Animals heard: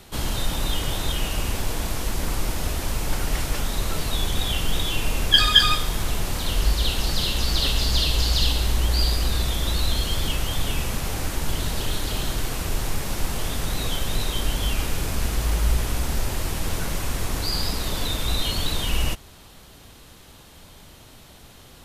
Blue Jay, Eastern Wood pewee, Mourning Warbler, Ovenbird, Veery